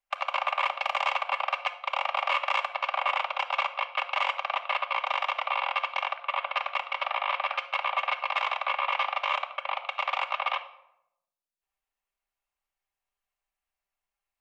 Radioactive Machine
Electric geiger counter ticking fast.
counter, digital, effect, electric, geiger, noise, radiation, radioactive, sound, tick, ticking